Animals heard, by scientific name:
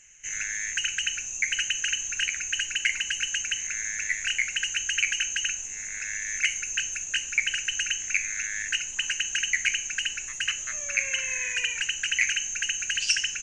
Dendropsophus minutus, Leptodactylus podicipinus, Physalaemus albonotatus, Pithecopus azureus